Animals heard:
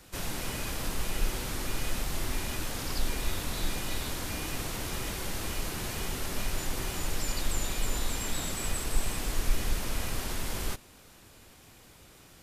Golden-crowned Kinglet, Mountain Chickadee, Red-breasted Nuthatch